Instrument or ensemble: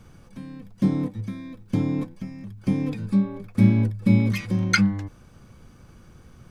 acoustic guitar